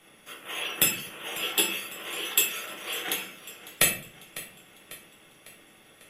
Stirring tea
mug, tea, ceramic, stirring